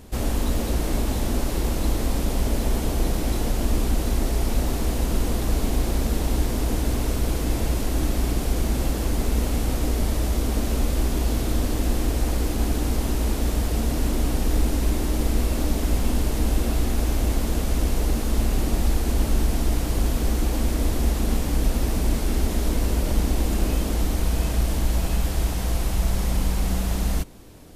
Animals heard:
Red Crossbill